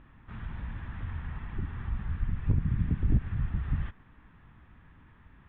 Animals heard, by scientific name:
Tettigonia cantans